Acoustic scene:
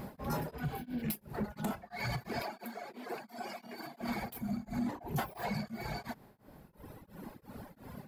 cafe